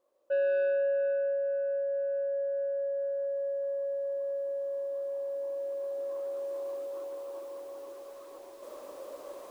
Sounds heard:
chink and clink, glass